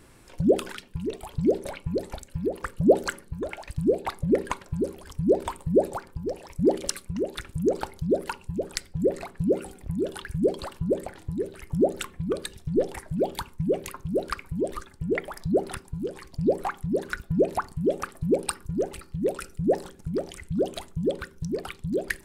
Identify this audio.
Bubbling water
Water Bubbles Bottle Plastic
Water, Bottle, Bubbles, Plastic